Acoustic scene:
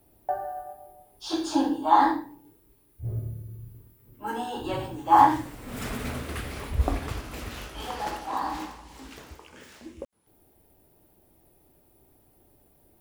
elevator